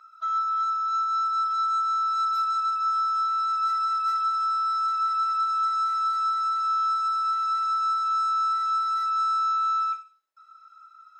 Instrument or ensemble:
baroque alto recorder